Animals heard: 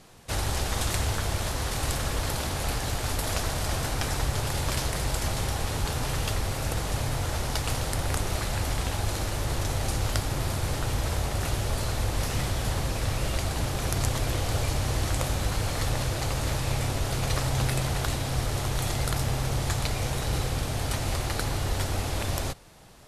unidentified bird